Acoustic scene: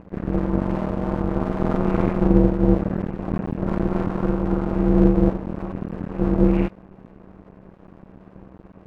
bus